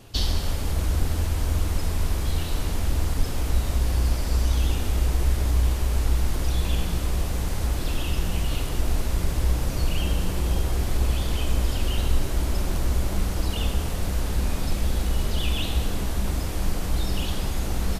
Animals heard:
Black-throated Blue Warbler, Ovenbird, Red-eyed Vireo